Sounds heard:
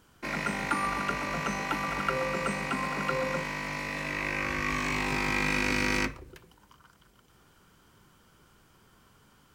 coffee machine, phone ringing